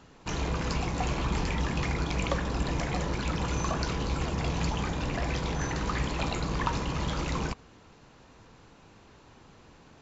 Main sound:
pump